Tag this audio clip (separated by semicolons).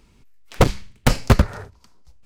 sound-artist; dropping; drop; stupid; fail; fall; problem; breaking